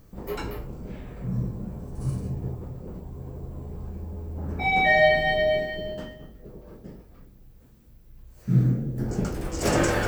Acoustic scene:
elevator